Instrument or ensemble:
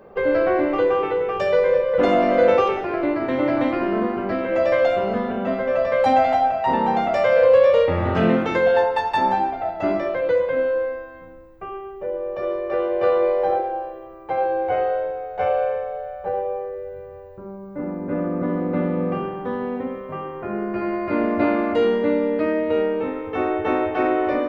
solo piano